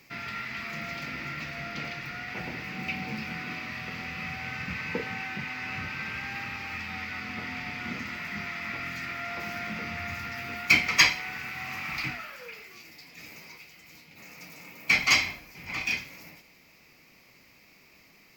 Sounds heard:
cutlery dishes, running water, vacuum cleaner